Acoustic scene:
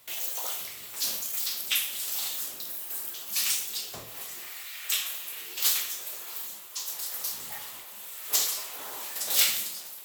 restroom